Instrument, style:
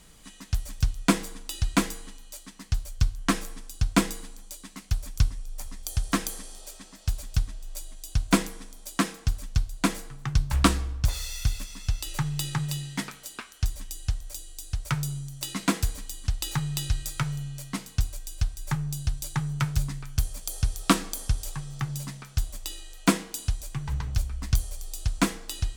drum kit, afrocuban